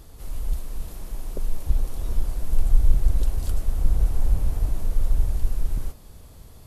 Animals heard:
Hawaii Amakihi